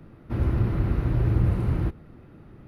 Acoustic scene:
subway